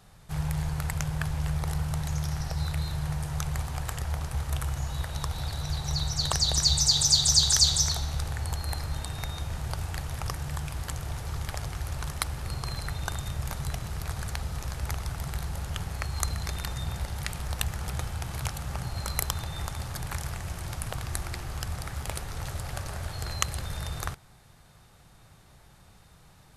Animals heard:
Black-capped Chickadee, Ovenbird